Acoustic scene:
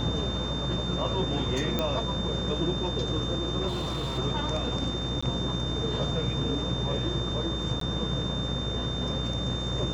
subway